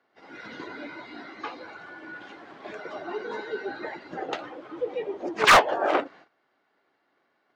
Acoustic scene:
residential area